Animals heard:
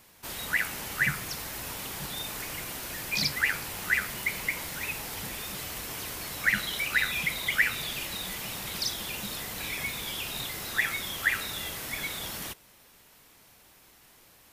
Slate-colored Boubou, White-browed Robin-Chat